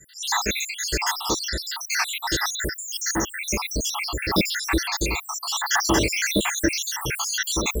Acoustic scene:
bus